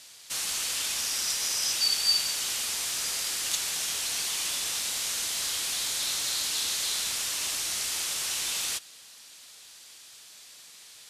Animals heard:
Black-throated Green Warbler, Ovenbird